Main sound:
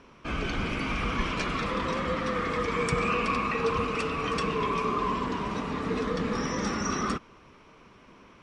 ship or boat